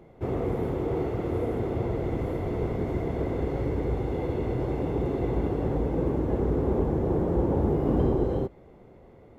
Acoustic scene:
subway